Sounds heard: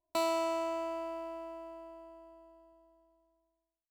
acoustic guitar, guitar, plucked string instrument, musical instrument, music